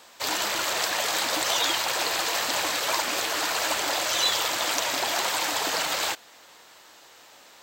The sound of a river, including some background sounds like birds. The river is medium in size with a good amount of force, but not the most furious river in the world. The water was rushing over stones. Recorded in Australia, and looped in REAPER.
Have a sound request?